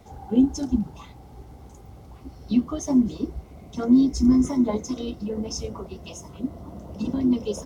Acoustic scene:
subway